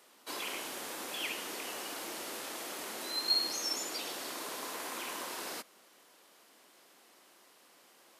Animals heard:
Common Raven, Hermit Thrush, Western Tanager